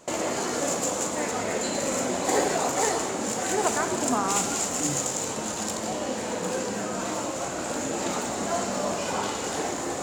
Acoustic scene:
crowded indoor